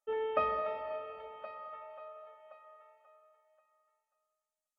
Two tones creating tension, part of Piano moods pack.
calm, delay, mellow, mood, phrase, piano, reverb